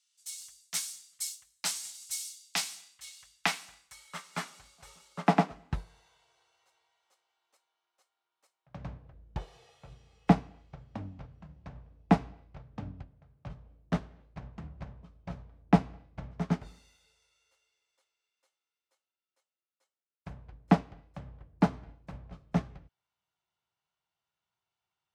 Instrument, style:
drum kit, pop